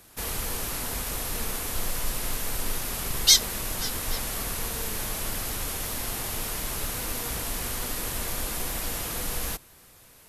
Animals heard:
Hawaii Amakihi